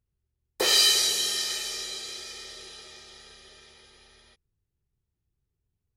Paiste 2002 19" Crash Harder hit - 2009 Year Cymbal
Paiste 2002 19" Crash Harder hit